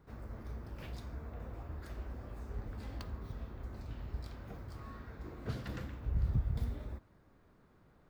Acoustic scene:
residential area